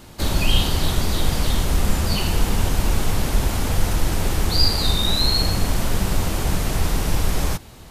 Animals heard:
Black-throated Green Warbler, Blue-headed Vireo, Eastern Wood pewee, Ovenbird